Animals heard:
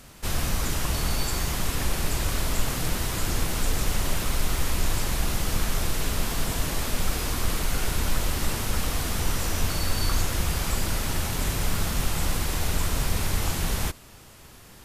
Black-throated Green Warbler